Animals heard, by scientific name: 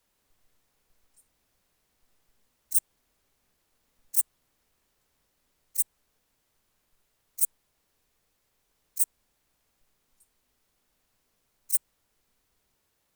Eupholidoptera megastyla